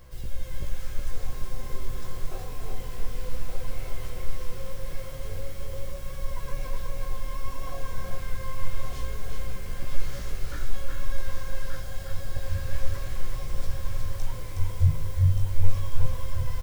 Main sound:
mosquito